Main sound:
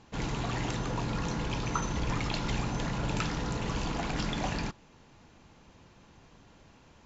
pump